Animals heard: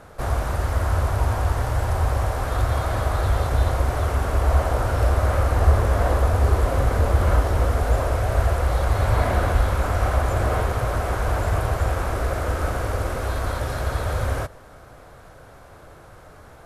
Black-capped Chickadee